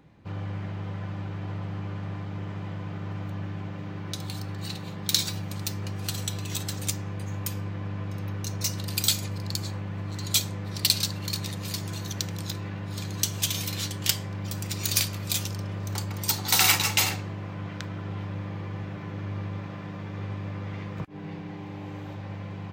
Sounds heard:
cutlery dishes, microwave